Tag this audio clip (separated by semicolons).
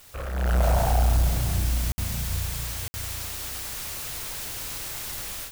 creepy; horror; low; scary; sinister; sting; synth; thrill